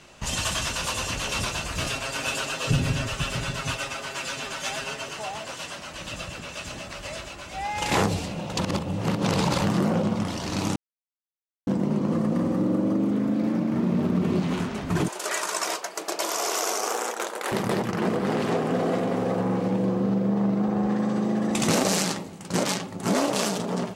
A second recording of Nascar Ambience - less than a dozen Nascar racecars starting and you hear one drive by. This was recorded on March 27 1998 in the pit area of Texas Motor Speedway. The event was a Team Texas Driving school - where participants are able to drive real Nascar racecars. The sounds were recorded along with video footage on a Beta SP camcorder using a single Sennheiser short gun directional microphone. It was digitally captured with an M-Audio Delta soundcard from the BetaSP source tapes.